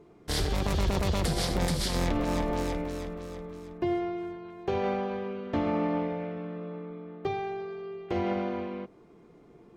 Piano Dubstep
Short Dubstep-Piano Sample
Done in Fruity Loops with Nexus and Sytrus
Dubstep-Piano, Sample, Short